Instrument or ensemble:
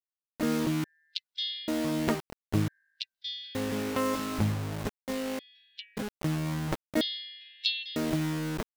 acoustic guitar